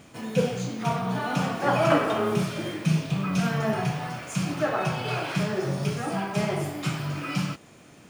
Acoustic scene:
crowded indoor